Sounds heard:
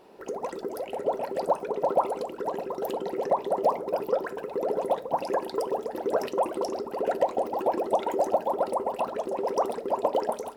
water